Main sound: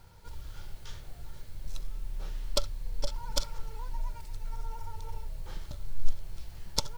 mosquito